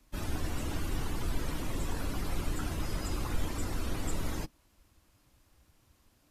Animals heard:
Black-throated Green Warbler